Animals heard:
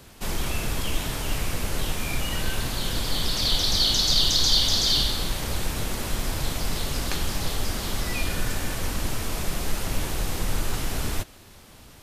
Ovenbird, Scarlet Tanager, Wood Thrush